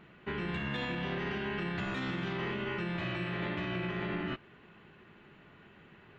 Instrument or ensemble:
solo piano